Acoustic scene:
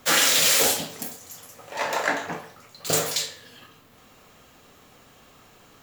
restroom